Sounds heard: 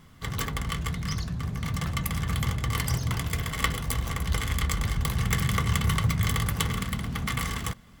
rain, water